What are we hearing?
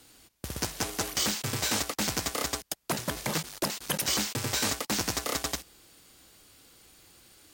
Orion Beat 3
LSDJ At its best (well... ) I just bought the thing. Lay off these rythms Kids....
table, today, my, me, kitchen, lsdj, c64, glitch, chiptunes, drums, sounds, melody, big, little, nanoloop